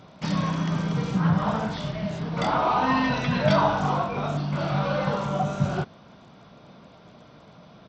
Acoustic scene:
cafe